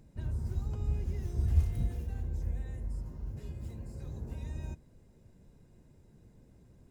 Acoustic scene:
car